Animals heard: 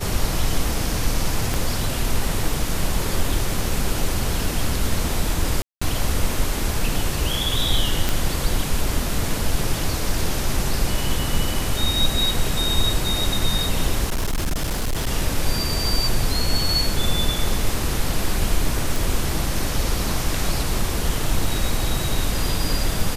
Northern Parula, Olive-sided Flycatcher, White-throated Sparrow